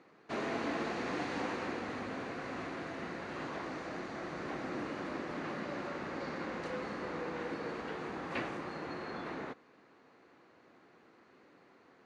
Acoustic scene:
subway station